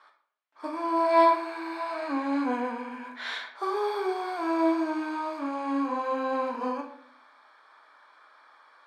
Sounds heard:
female singing, singing, human voice